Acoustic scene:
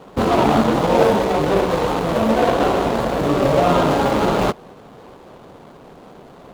subway station